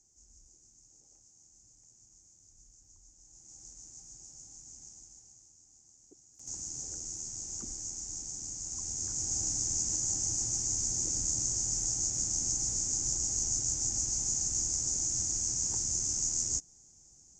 sesitivity action
field-recording, hydrophone, underwater